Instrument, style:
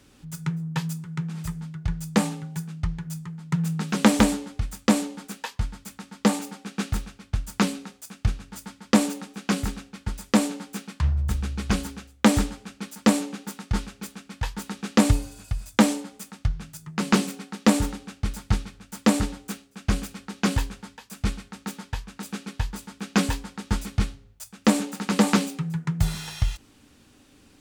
drum kit, rock